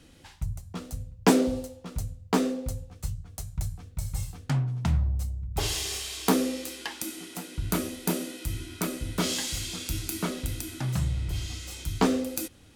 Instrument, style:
drum kit, neworleans